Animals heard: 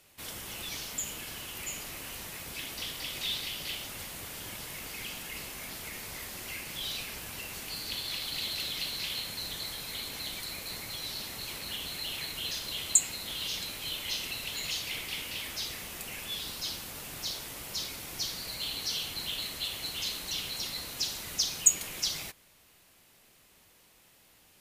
Gray Apalis